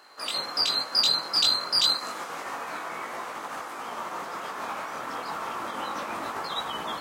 Short clip of a Great Tit with the citysounds in the background.
Sony PCM-M10 inside microphones.
field-recording, tit, tits, town